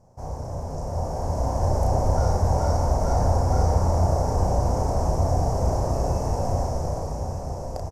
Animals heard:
American Crow